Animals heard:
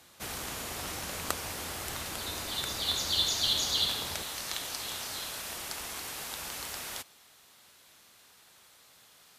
Brown Creeper, Ovenbird